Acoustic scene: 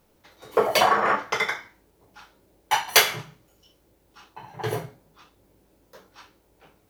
kitchen